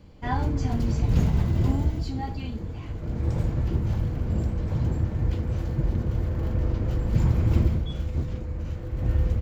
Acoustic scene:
bus